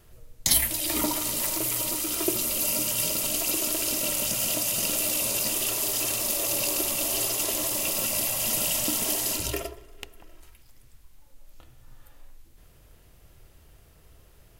MySounds GWAEtoy tapandwater
field, recording, TCR